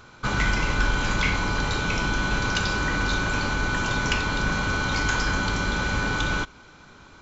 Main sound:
pump